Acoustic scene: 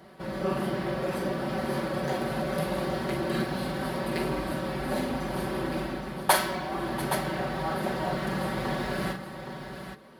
subway station